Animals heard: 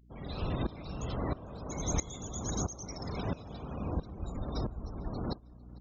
Common Grackle, Downy Woodpecker, Red-winged Blackbird